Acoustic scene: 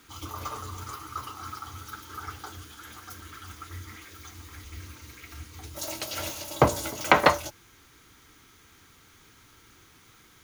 kitchen